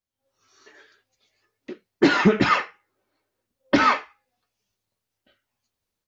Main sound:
cough